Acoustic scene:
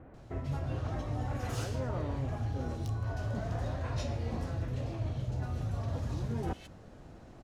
restaurant